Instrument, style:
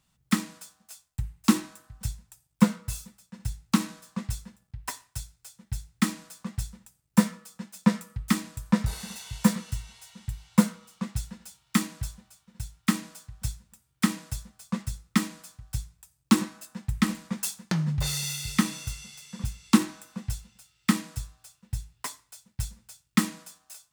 drum kit, rock